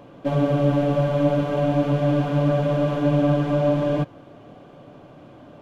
Some parts sound like a locomotive engine.